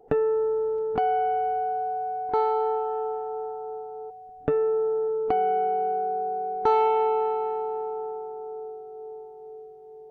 guitar harmonics2
guitar, jazzy, harmonics, licks, lines, funk, fusion, jazz, classical, apstract, pattern, acid, groovie